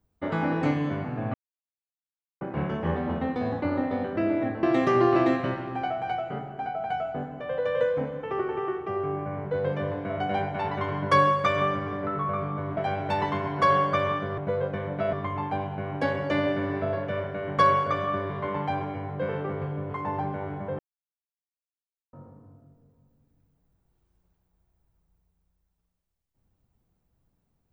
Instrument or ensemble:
solo piano